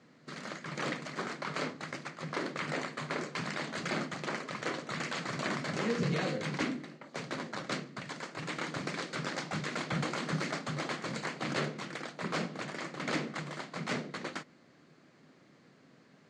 Cloggers clogging in Lincoln, Nebraska
The sound of cloggers performing in Lincoln, Nebraska on January 27, 2017.
cloggers, clogging, dance, Lincoln-Nebraska, tap-dancing